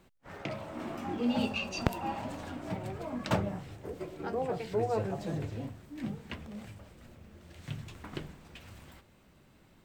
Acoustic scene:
elevator